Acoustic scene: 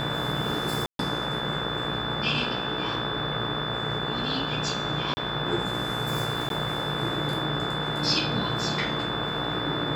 elevator